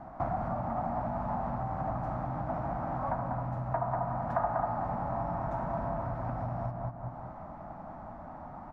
Thailand Karon skyline day from 2nd floor balcony distant traffic haze and construction banging